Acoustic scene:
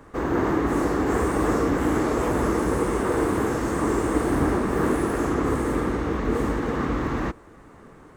subway